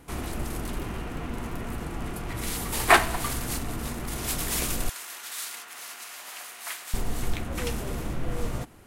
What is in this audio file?
0321 Trash can
Man taking the trash bag from the bin.
20120620
korea, field-recording, seoul, bin